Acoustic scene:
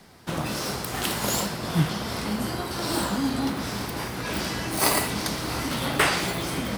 restaurant